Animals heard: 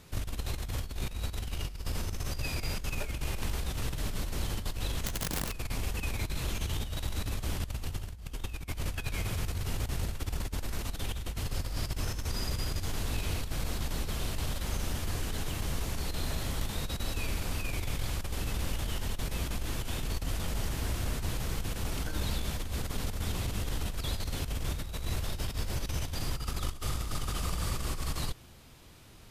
Black-throated Green Warbler, Blue-headed Vireo, Eastern Wood pewee, Red Squirrel, Rose-breasted Grosbeak, Tufted Titmouse